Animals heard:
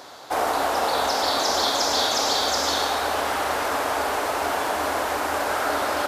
Ovenbird